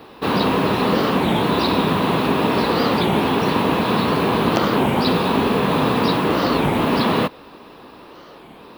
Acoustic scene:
park